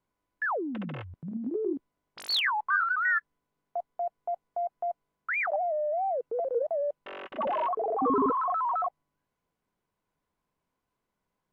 an emulation of R2D2 speaking. From a roland Juno 6 analogue synth. all oscillators switched off, I'm just playing back random notes adjusting the filters. No processing or fx, recorded in ableton live 7
6, analogue, beep, blip, computer, juno, language, r2d2, roland, star, synth, wars